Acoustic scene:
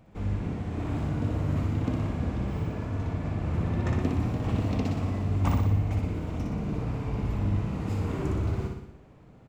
bus